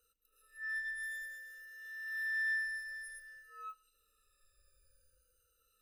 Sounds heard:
wind instrument and woodwind instrument, musical instrument, music